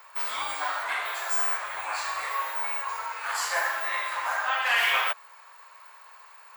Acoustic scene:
cafe